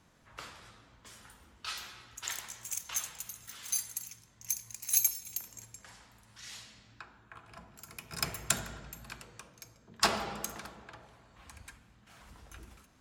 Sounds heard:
door open close, footsteps, keychain